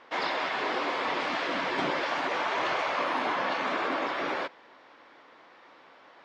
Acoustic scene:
park